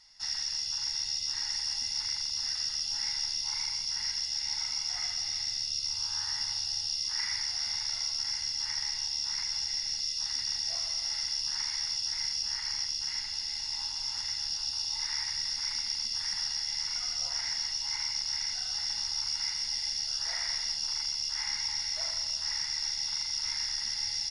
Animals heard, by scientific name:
Boana albopunctata